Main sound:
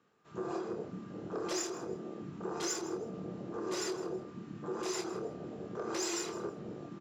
slide rail